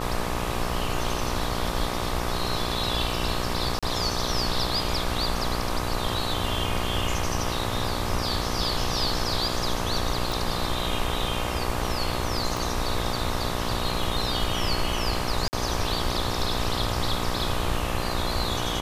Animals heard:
Black-capped Chickadee, Louisiana Waterthrush, Ovenbird, Veery